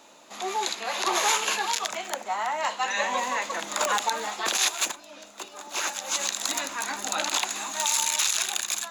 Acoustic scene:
crowded indoor